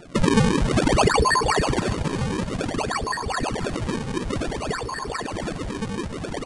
thunder birds ping pong
Deep thunder followed by birds and atmo.